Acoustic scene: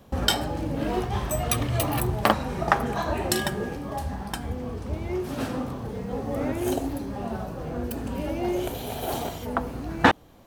restaurant